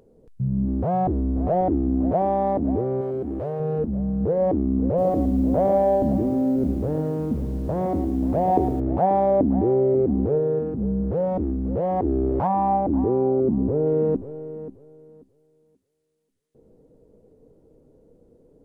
digibass loop 140bpm
ambient, bass, bass-loop, bassloop, techno